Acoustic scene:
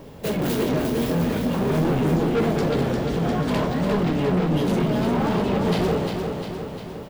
crowded indoor